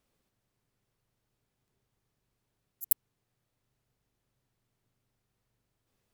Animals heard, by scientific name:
Eupholidoptera latens